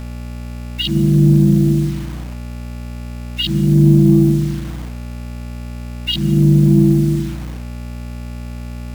UI 6-18 Confusion blip(TmStrtch,multiprocessing)
Sounding commands, select, actions, alarms, confirmations, etc. Perhaps it will be useful for you. Enjoy it. If it does not bother you, share links to your work where this sound was used.
screen, beep, confirm, menu, blip, film, application, fx, select, sfx, signal, alert, switch, computer, GUI, interface, bleep, typing, effect, click, game, alarm, option, gadjet, cinematic, keystroke, button, command, UI